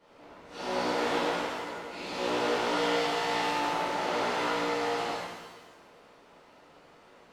2016-11-17 horrible sound
Just an obnoxious construction sound in my apartment building. Recorded in the tile hallway with the perspective getting a little bit closer over the course of a minute. Recorded using internal mics of a Tascam DR-44WL. Edited in Samplitude.
buffer, grinder, spaceship